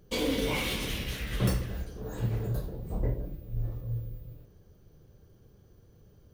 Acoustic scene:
elevator